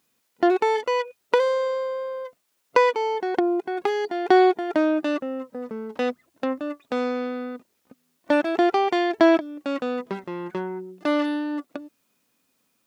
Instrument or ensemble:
acoustic guitar